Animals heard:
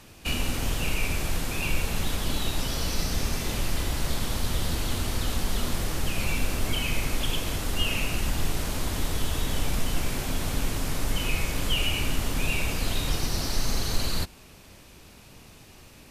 American Robin, Black-throated Blue Warbler, Ovenbird, Pine Warbler, Veery